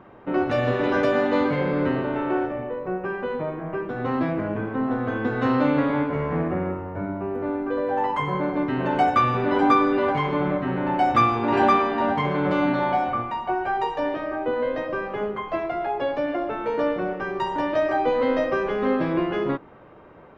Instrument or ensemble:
solo piano